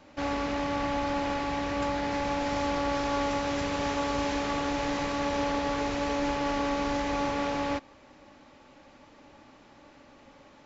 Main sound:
fan